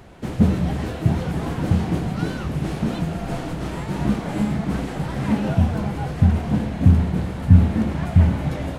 Walking Av. Corrientes sound ambience
murga, protest, Street, Buenos-Aires, marcha, drums